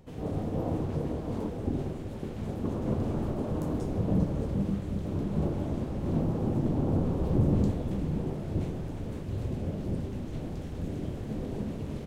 Distant Thunder Rumble Ambience
Distant thunderstorm recorded in my backyard.
Equipment that is used: Zoom H5 recorder + Audio-Technica BP4025 Microfoon.
distant, far, lightning, rain, raindrops, raining, rumble, thunder, thunderstorm, weather